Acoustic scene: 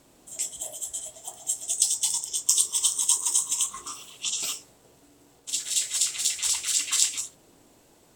restroom